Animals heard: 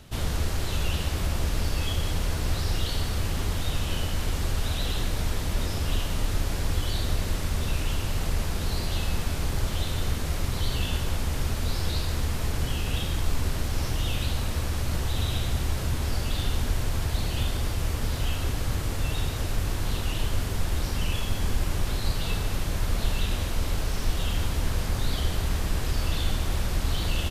Red-eyed Vireo